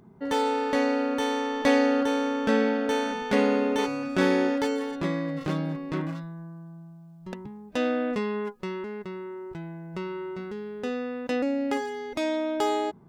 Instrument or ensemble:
acoustic guitar